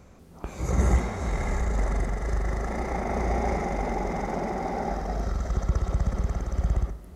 Soft Growl 1
A soft, rumbling creature growl.
beast, beasts, creature, creatures, creepy, growl, growls, horror, monster, scary